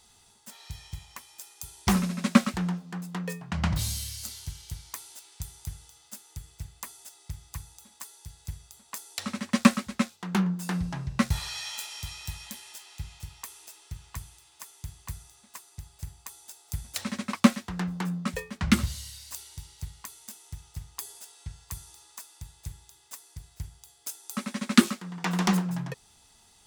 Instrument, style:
drum kit, latin